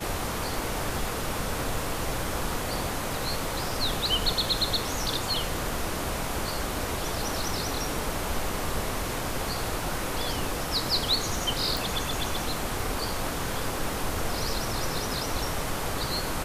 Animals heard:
Fox Sparrow, MacGillivray's Warbler